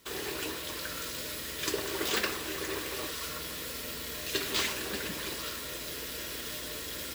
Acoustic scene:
kitchen